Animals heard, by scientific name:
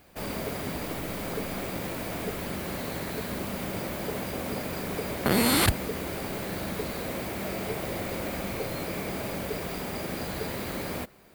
Poecilimon lodosi